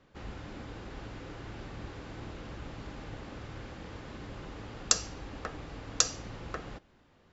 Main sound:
valve